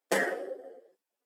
electro bounce
video game sounds games
games, sounds, video